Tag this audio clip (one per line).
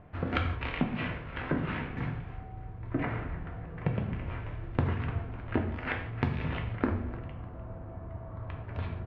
footsteps
pasos
steps